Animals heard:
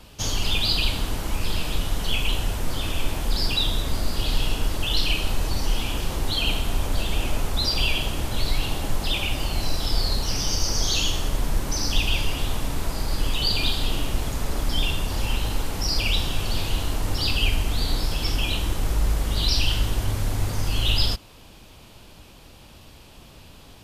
Black-throated Blue Warbler, Red-eyed Vireo